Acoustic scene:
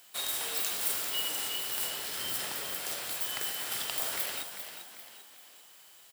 subway station